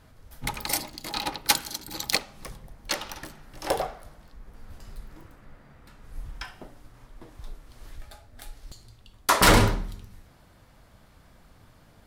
SEC LLAVES PUERTA ASCENSOR LOBBY.L
FIELD, w, Recorded, H1